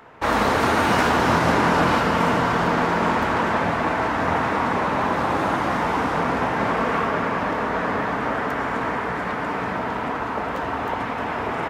Near Sannullim theater.Traffic very close.
field-recording, Hongdae, Korea, korean, Seoul, street, traffic, voices